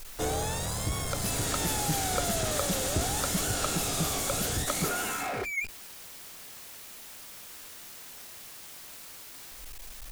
Drone with some 8bit electronic effects and a beatbox background beat. Created with various software, including Adobe Audition and Audacity.
bed, bumper, imaging, radio, radio-fx, splitter, sting, wipe